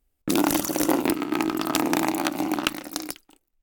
Water being poured out into a plastic bucket
splash, trickle, stream, water, fluid, bottle, pouring, pour, filling, aqua, Liquid, bucket